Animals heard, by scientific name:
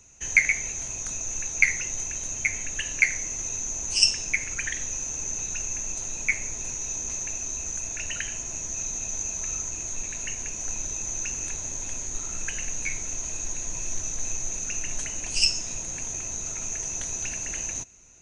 Dendropsophus minutus, Leptodactylus podicipinus, Pithecopus azureus